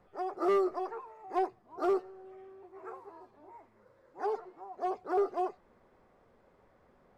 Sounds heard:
dog, domestic animals and pets, animal